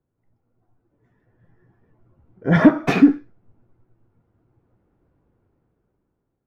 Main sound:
sneeze